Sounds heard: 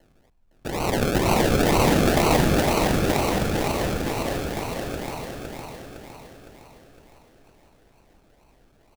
hiss